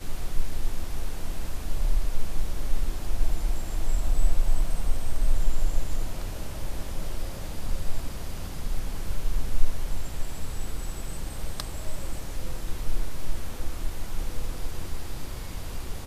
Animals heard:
Dark-eyed Junco, Golden-crowned Kinglet